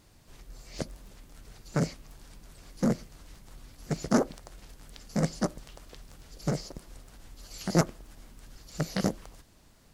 bunny lick feet
Bunny unattended licks his front feet and makes and sticky, wheezy sound
gurgle, snuffles, wheeze, rabbit, purr